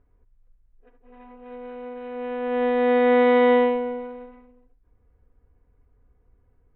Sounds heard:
bowed string instrument, musical instrument, music